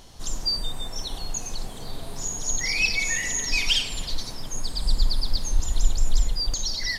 Evening birdsong recorded near Blackford Pond in Edinburgh.